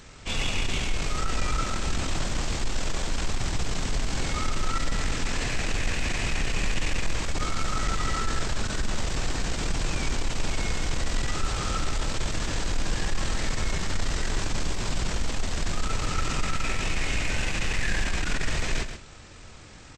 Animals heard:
Black-capped Chickadee, Black-throated Blue Warbler, Chestnut-sided Warbler, Ovenbird, Tufted Titmouse